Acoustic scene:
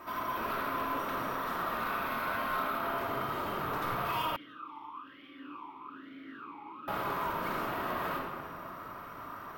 subway station